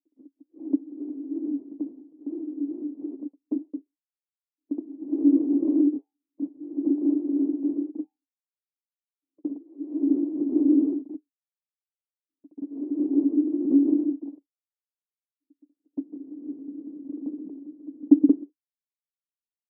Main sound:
vacuum cleaner